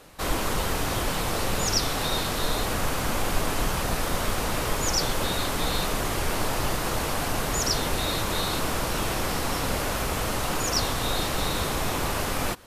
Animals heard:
Mountain Chickadee